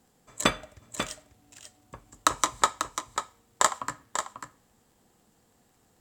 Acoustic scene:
kitchen